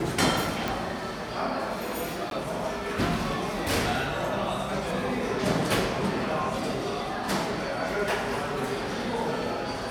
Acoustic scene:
cafe